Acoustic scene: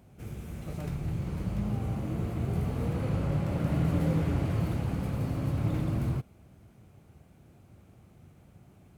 bus